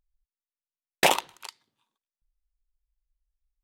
Smashing Can 01
aluminum, beer, beverage, can, drink, metallic, object, soda